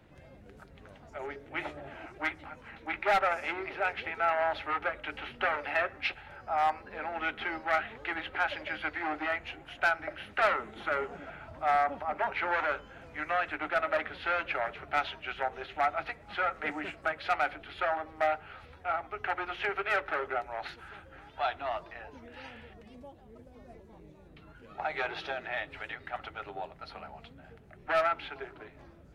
Airshow Snippet 1
Recorded with Sony MZ-R37 minidisc recorder and Sony ECM-MS907 about 12 years ago at Middle Wallop Airshow. The airshow is quite a small event, but the organisers managed to persuade a passenger jet to do a couple of low passes. The two old duffers doing the commentary are pretty funny...